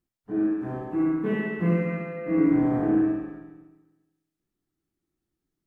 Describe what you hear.
Music Classic Horror Tune vers.2
A music effect I made on my piano. The 101 Sound FX Collection.
horror, piano, jingle, music, tune, bells